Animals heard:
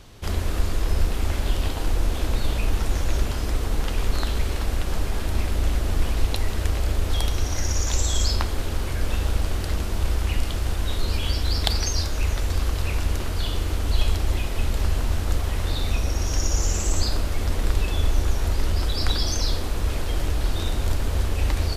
American Redstart, Magnolia Warbler, Northern Parula, Red-eyed Vireo